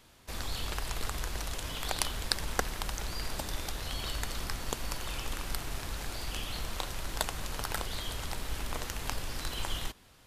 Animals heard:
Eastern Wood pewee, Red-eyed Vireo